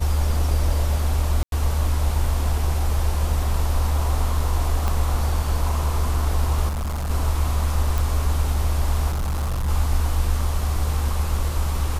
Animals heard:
Yellow-rumped Warbler